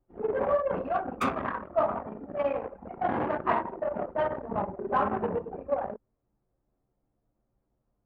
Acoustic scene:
restaurant